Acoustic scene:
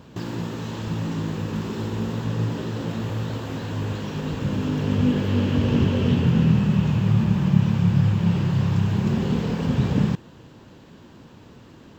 residential area